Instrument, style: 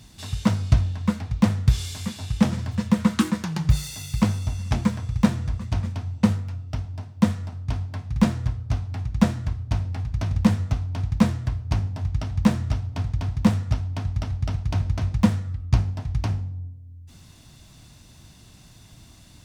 drum kit, rock